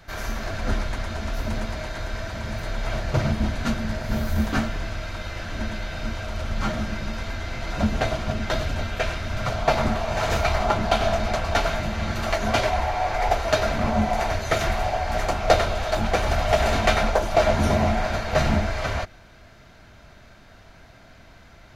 Railway wagon WC (toilet) interior